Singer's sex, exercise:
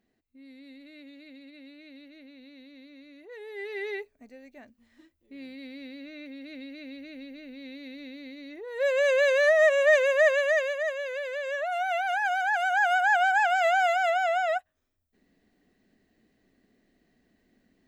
female, long tones